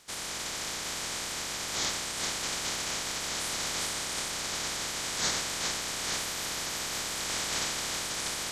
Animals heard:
Buff-throated Woodcreeper, Hauxwell's Thrush, Piratic Flycatcher